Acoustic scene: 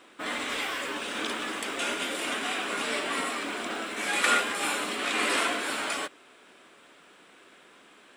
restaurant